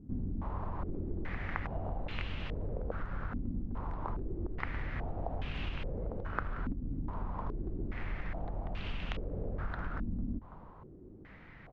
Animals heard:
Hermit Thrush